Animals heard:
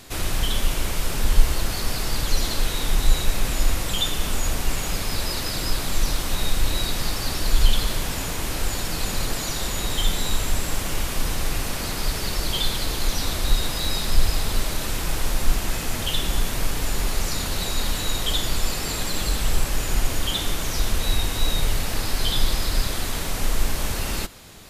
Golden-crowned Kinglet, Mountain Chickadee, Red-breasted Nuthatch, Western Tanager, Yellow-rumped Warbler